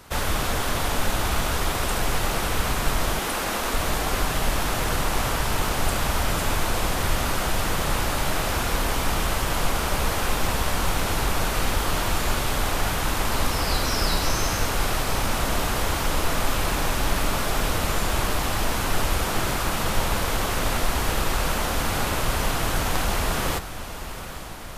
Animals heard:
Black-throated Blue Warbler